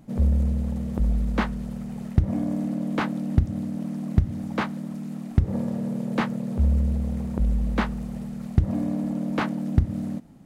Another relaxing lofi beat to study to.
drum, garbage, percussion-loop